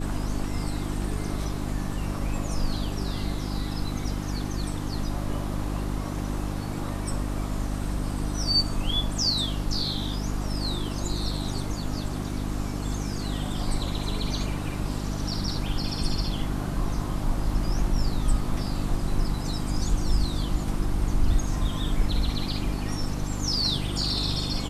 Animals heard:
House Wren, Rufous-collared Sparrow